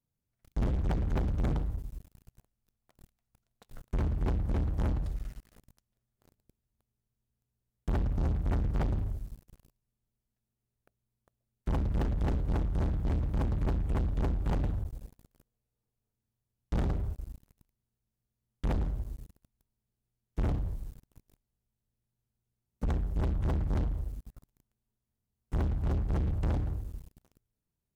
door pounding
door, sounds